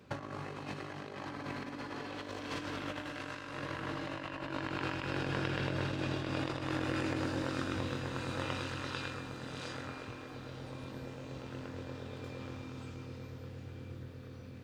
Helicopter Flyby, Distant, A
Raw audio of a helicopter taking off from a nearby field hidden behind some trees, hovering for a moment above the trees (with the sound no longer muffled), before flying away from the recorder. The helicopter was roughly 100 meters away.
An example of how you might credit is by putting this in the description/credits:
The sound was recorded using a "H1 Zoom recorder" on 8th October 2017.
distant, flyby, helicopter